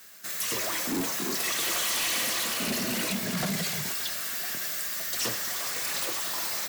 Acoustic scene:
kitchen